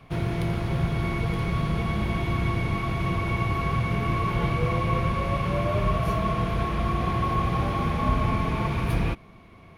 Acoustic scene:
subway